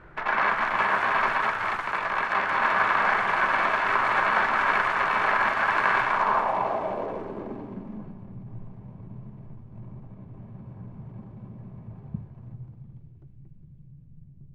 Grist Mill - Corn Down Hatch
hatch, flour, mill, grist, corn, fall, farm, industrial